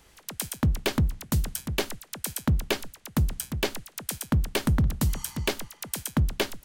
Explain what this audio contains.
Electro Fab 003
Produced for music as main beat.
drum, electro, industrial, loops